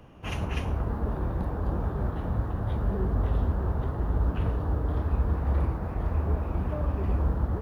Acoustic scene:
park